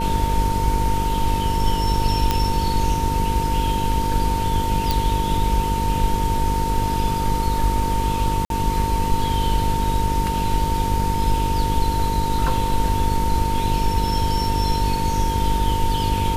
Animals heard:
Black-throated Green Warbler, Blue Jay, Red-eyed Vireo, Winter Wren